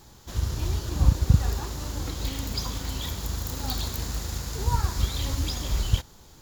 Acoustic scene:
park